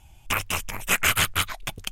A voice sound effect useful for smaller, mostly evil, creatures in all kind of games.
arcade, creature, fantasy, game, gamedev, gamedeveloping, games, gaming, goblin, imp, indiedev, indiegamedev, kobold, minion, RPG, sfx, small-creature, Speak, Talk, videogame, videogames, vocal, voice, Voices